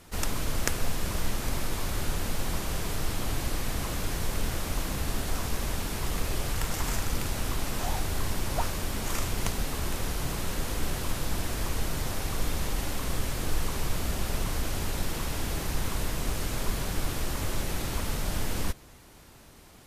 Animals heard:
Eastern Chipmunk